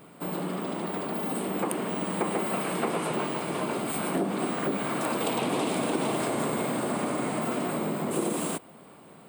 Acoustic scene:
bus